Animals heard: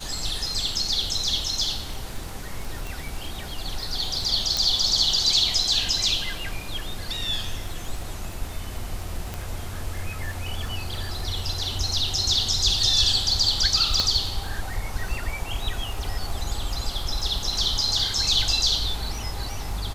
Blackburnian Warbler, Blue Jay, Ovenbird, Swainson's Thrush, Unknown